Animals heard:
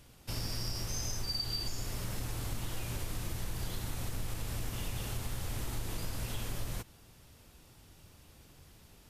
Black-throated Green Warbler, Red-eyed Vireo